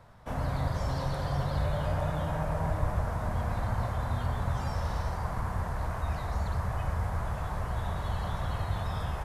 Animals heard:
Common Yellowthroat, Veery